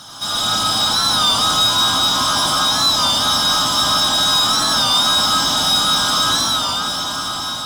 A high, intense ringing drone.